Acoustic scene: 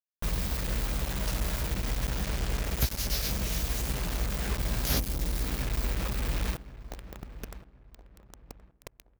bus